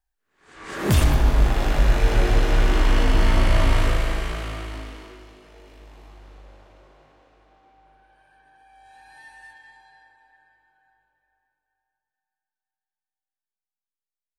Horror Hit 4
Produced in FL Studio using various VSTs
suspense, drama, scary, soundtrack, ambient, thrill, sinister, soundscape